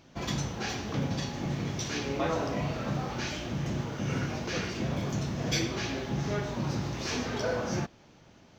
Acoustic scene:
crowded indoor